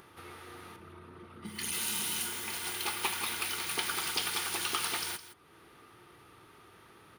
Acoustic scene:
restroom